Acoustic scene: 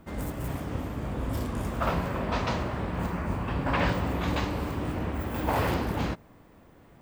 residential area